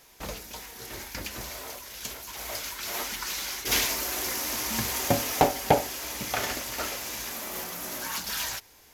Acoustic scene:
kitchen